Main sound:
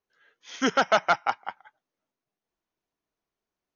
laughter